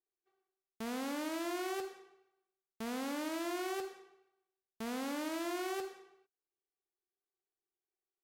Alarm sound as being used in 1990s space craft and alien space ships of the united terran planet union.
Modeled in Audacity: 220 Sawtooth, +10 Semitones sliding shift, +silence, +Freeverb (0.3, 0.5, 0.5, 0.8, 0.4), +Normalize.